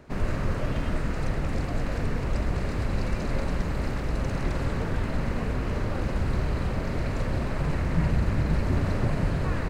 binaural field recording at amsterdam city (dam square) in september.
recorded with ohrwurm mk2 and tascam recorder